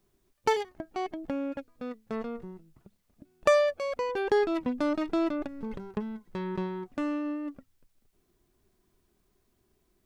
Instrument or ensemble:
acoustic guitar